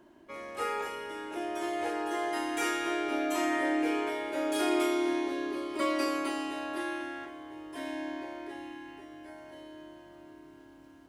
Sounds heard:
harp, musical instrument, music